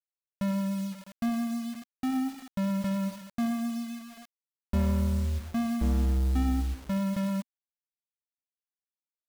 Falling - 8 bit music loop
A short 8 bit music loop.
loop, music, 8bit, video-game, chiptune